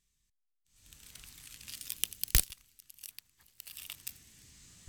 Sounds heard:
crack, wood